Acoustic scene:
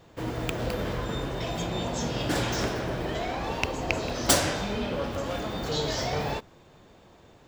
subway station